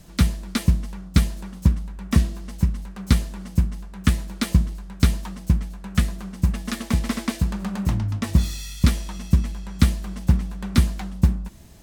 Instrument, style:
drum kit, rock